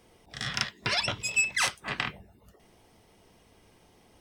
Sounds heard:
squeak, door, domestic sounds and home sounds